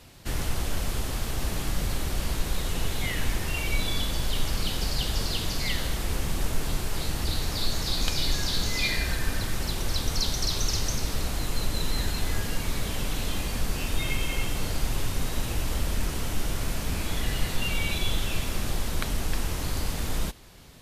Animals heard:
Eastern Wood pewee, Ovenbird, Veery, Wood Thrush, Yellow-rumped Warbler